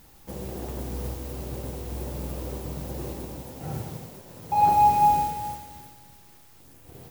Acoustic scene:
elevator